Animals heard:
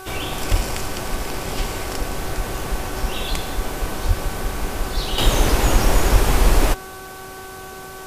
Blackburnian Warbler, Blue-headed Vireo